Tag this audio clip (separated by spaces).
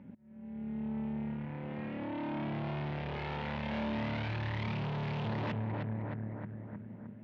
axe distortion fuzz guitar phase phasing reverse sweep